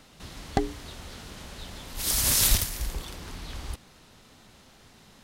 BRANCH MJH 01
branch, forest, nature, percussion, tree